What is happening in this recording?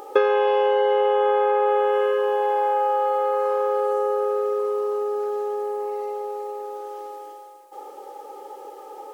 Usyd Piano Chords 08
Assorted chord oneshots played on a piano that I found at the University Of Sydney back in 2014.
Sorry but I do not remember the chords and I am not musical enough to figure them out for the file names, but they are most likely all played on the white keys.
keys, chords, piano